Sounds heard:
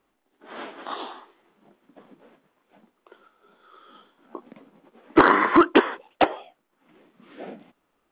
cough, respiratory sounds